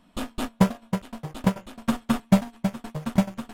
Percussive Loop 140BPM
I was bored and made this loop on FL Studio.
I made this loop using no drum samples. (Adding some effects to little motor sound i recorded)
For making this, you mainly need Gross Beat with Drum Loop preset on volume (the bottom one) section. I have explained all the presets I used for this in the sound I have linked below.
The another loop drum loop i made using this and layering some drum samples
Original motor sound that i used for making this